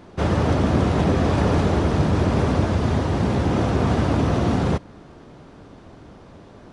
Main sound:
wind